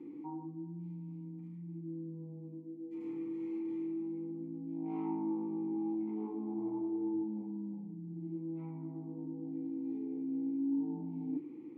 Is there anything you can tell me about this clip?
timp superball mallet 7
timpano (kettle drum) played with a superball mallet. another long take, with higher tones and scrapes. reminds me of an alphorn with feedback and the sound of rubbing balloons. (this is an acoustic recording, no effects have been added! the apparent reverb is from the drum itself, not the room)